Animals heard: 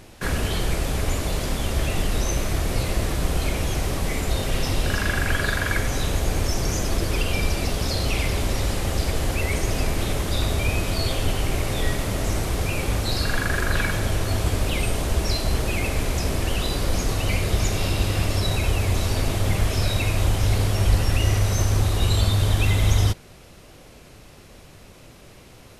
Eastern Kingbird, Gray Catbird, unidentified bird